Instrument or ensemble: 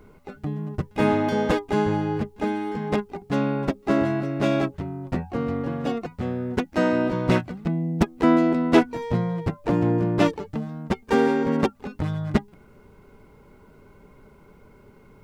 acoustic guitar